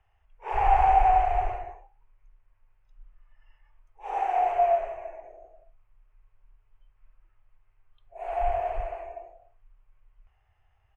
blowing smoke 3
The sound of slowly exhaling smoke or blowing on hot food.
blow, blowing, exhale, exhaling, smoke